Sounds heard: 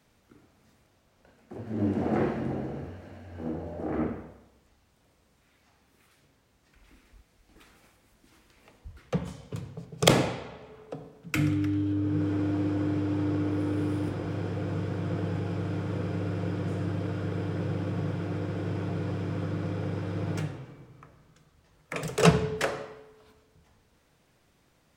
footsteps, microwave